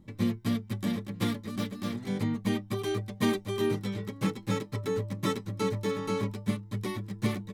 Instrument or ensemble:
acoustic guitar